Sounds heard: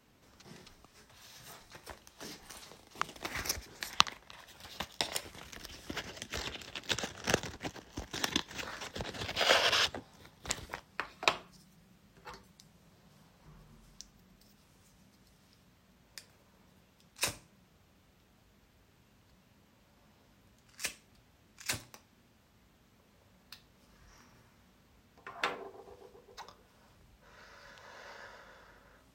footsteps